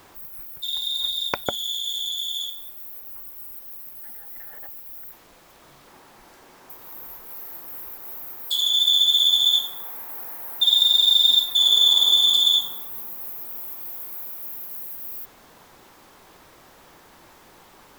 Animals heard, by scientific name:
Eugryllodes escalerae